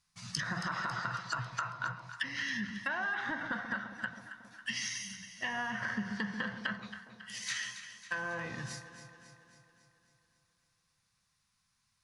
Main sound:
laughter